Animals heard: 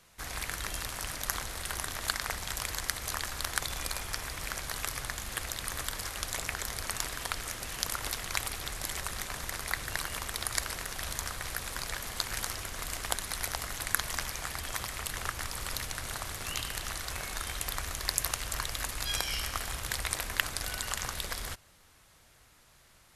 Blue Jay, Great Crested Flycatcher, Wood Thrush